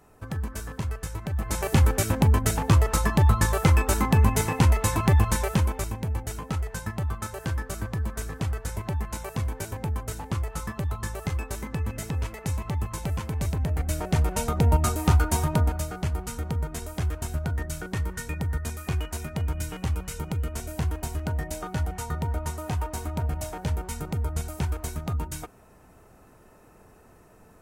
A speedy loop with arpeggios